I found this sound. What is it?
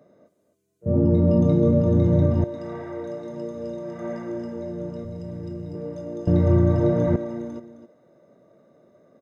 Soundscape Breathless 01
Made with Roland Jupiter 80.
soundscape, synth, atmospheric